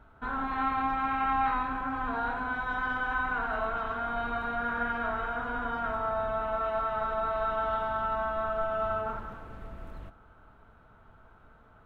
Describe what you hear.
AbuDhabi 12 muezzin
I recorded this muezzin during my stay in Abu Dhabi. It was the mosque close to the hotel I stayed in. It is the noon-time-prayer. Abu Dhabi has a lot of hihgrisers. this adds nice natural echos to the sound.